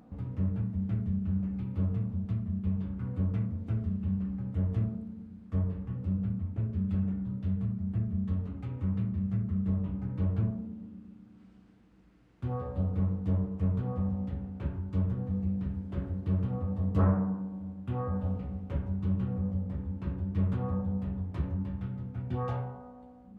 Tokyo - Steel Drums
Be lying if I said this was hi-fi. Me in a Tokyo drum museum improvising on an instrument I've never played before. Very few single hits but some loopable stuff maybe. There is some outside noise at times but nothing too bad. Been slightly eq'd and compressed in Ableton. Recorded in May 2008 on a Zoom H4.